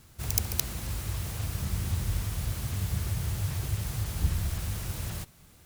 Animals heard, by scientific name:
Omocestus rufipes